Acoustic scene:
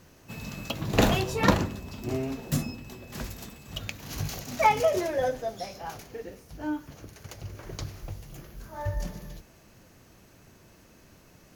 elevator